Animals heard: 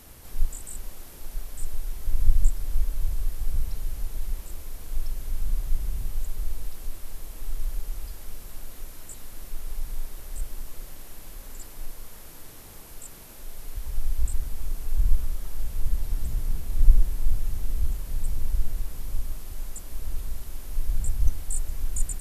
White-crowned Sparrow